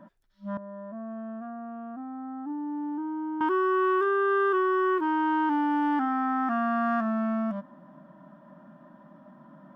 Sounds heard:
wind instrument and woodwind instrument, musical instrument, music